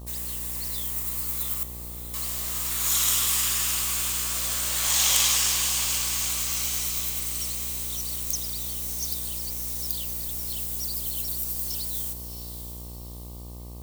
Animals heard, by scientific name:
Metaplastes ornatus